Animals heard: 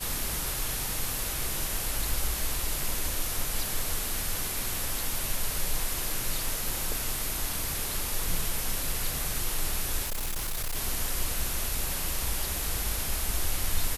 House Finch